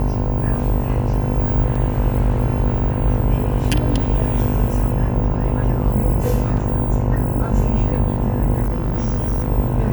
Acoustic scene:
bus